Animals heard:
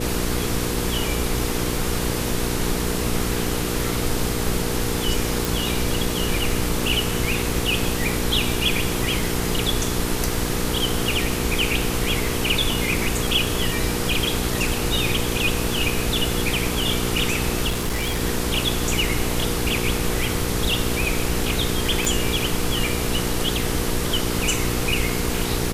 American Robin, Black-headed Grosbeak, Black-throated Gray Warbler